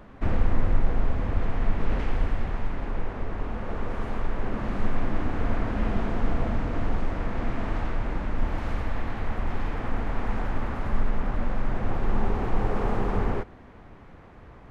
A recording made underneath a very busy highway overpass.